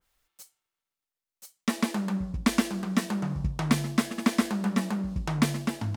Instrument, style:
drum kit, rock